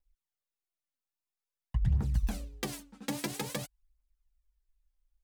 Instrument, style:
drum kit, funk